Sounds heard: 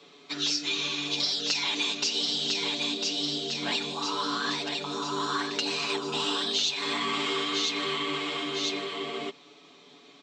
whispering, human voice